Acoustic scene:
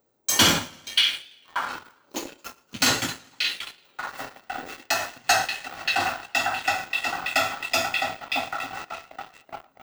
kitchen